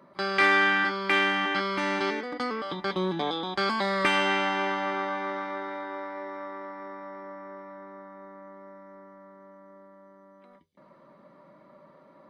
Guitar Riff 2
Electric guitar riff played with a Tom Anderson guitar.